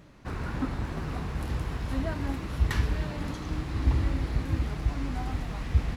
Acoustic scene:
residential area